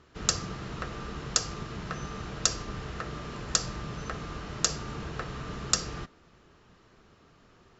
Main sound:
valve